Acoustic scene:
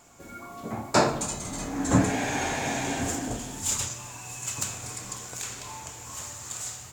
elevator